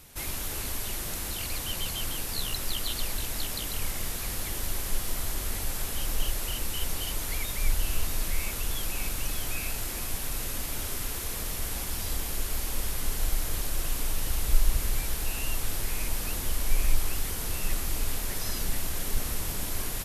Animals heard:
Chinese Hwamei, Eurasian Skylark, Hawaii Amakihi